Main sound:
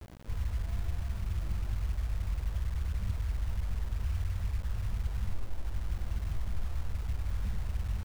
mosquito